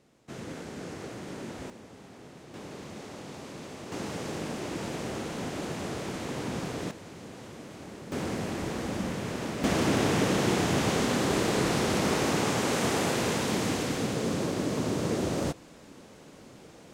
Low Rolling Surf 1
Constant low rolling surf coming onto the a shallow sloping sandy beach, recorded from about 20 meters from the water.
ambience, ocean, stereo, surf